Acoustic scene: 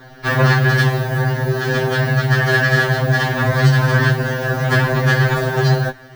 elevator